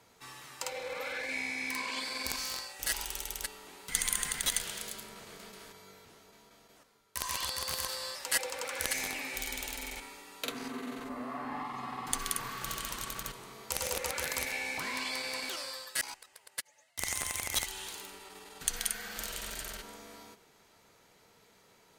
Mechanism Glitch Sequence
movement, sci-fi, noise, motor, sfx, industrial, engine, soundeffect, effect, ambience, metal, factory, mechanism, sound-design, robot, glitch, android, futuristic, mechanical, transformers, SciFi, industry, space, creature, machine, drone, future, fx, electric, mecha